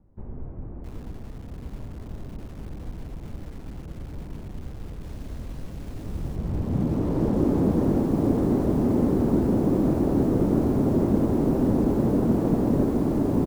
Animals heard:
Dusky Flycatcher, Fox Sparrow, MacGillivray's Warbler